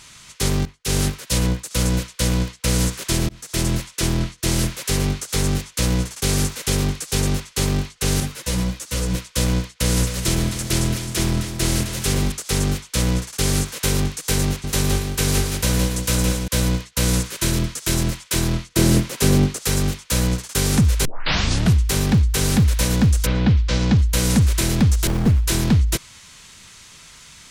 Overworld [FULL]
A full loop with video game sounding synths with modern sounding dance music. Perfect for happier exciting games. THANKS!
8bit, mario, music, sega, videogame